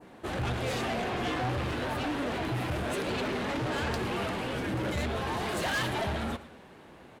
Besatón por la educación chilena, Plaza de Armas, Santiago de Chile, 6 de Julio 2011.
Buscando a Cupido entre la multitud.